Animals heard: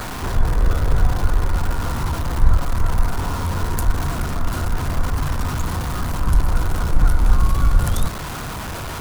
Canada Goose, Northern Cardinal